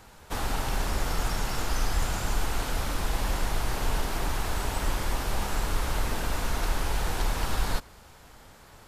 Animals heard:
Blackburnian Warbler